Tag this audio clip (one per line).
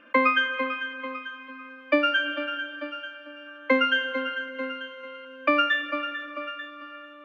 135-BPM
Dance
EDM
Electric
Harp
Loop
Synth